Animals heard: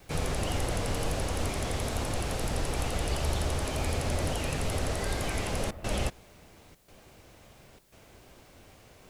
American Robin